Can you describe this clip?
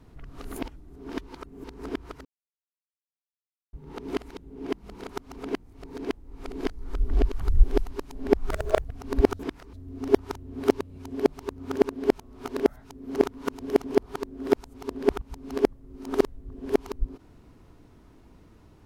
Reverso de algo
Something accidentally recorded in reverse Zoom H1
mental, reversed, sad, wierd